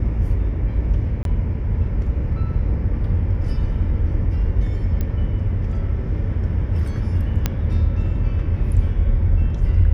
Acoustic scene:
car